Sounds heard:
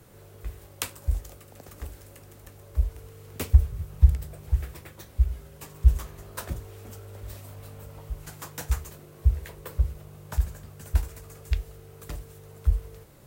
footsteps, keyboard typing